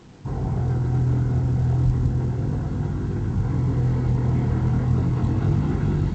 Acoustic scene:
street